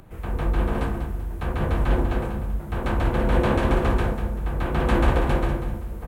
Lasiruutu resonoi, lasi tärisee / Window, glass pane, resonating, low frequence rumble, rattle, a close sound
Ikkuna kolisee, helisee, lasi tärisee, resonoi, matalaa jyminää. Lähiääni.
Äänitetty / Rec: Analoginen nauha / Analog tape
Paikka/Place: Suomi / Finland / Yle / Tehostearkisto / Soundfx-archive
Aika/Date: 1980-luku / 1980s